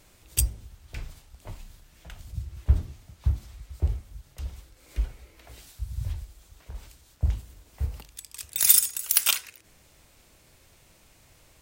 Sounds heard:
footsteps, keychain